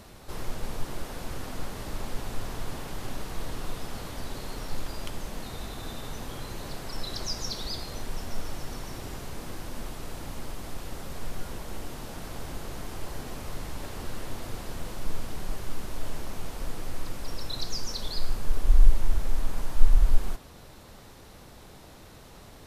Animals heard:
Canada Warbler, Winter Wren